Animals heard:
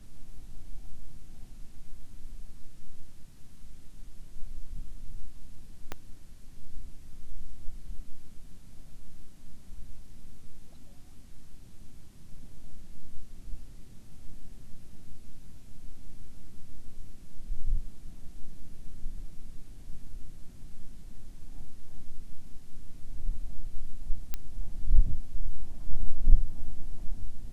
Hawaiian Petrel